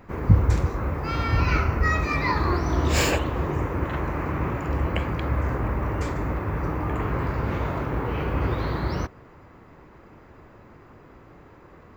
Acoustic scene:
park